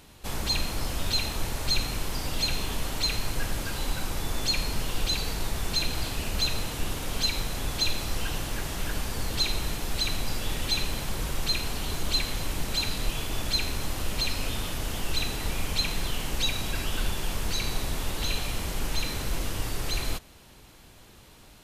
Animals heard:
American Robin, Black-capped Chickadee, Eastern Wood pewee, Scarlet Tanager